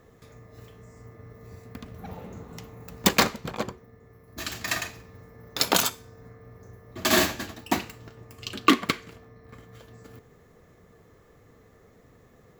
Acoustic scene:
kitchen